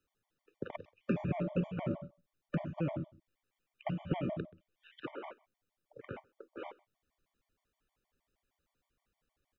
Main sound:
cough